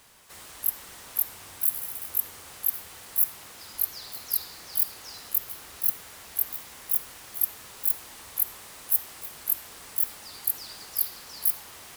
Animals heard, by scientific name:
Pholidoptera griseoaptera